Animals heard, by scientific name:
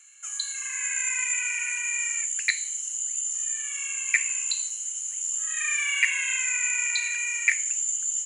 Dendropsophus nanus, Leptodactylus labyrinthicus, Physalaemus albonotatus, Pithecopus azureus